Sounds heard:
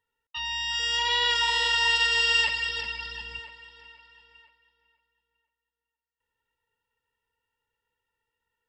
guitar, plucked string instrument, musical instrument, music